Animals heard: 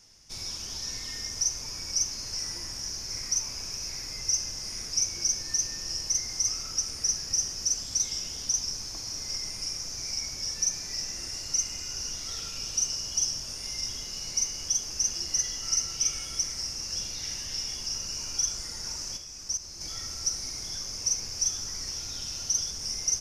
Dusky-capped Greenlet, Gray Antbird, Hauxwell's Thrush, Purple-throated Fruitcrow, Thrush-like Wren, White-throated Toucan